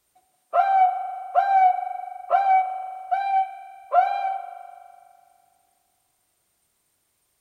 Different examples of a samba batucada instrument, making typical sqeaking sounds. Marantz PMD 671, OKM binaural or Vivanco EM35.
samba, rhythm, drum, groove, pattern, percussion, brazil